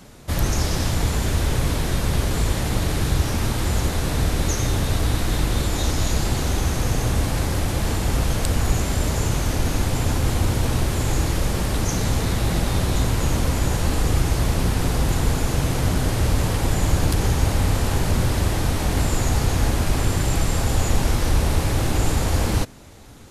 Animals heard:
Black-capped Chickadee, Cedar Waxwing